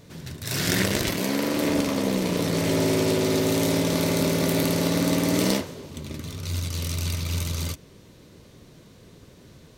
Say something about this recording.
ferrari340america2
Late 50s Ferrari 340 America being revved. 4 litre v-12 engine. At Peter Markowski's RPM Motorsports garage in Vergennes, Vermont, circa 1997. Recorded with a Sony D8 DAT and Audio-Technica ATM10 condensor mic. The first car sound I ever recorded! What a fantastic car.
america, ferrari